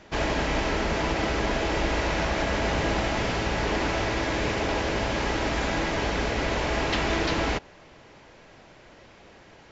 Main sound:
fan